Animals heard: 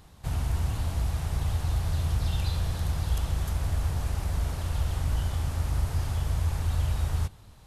Red-eyed Vireo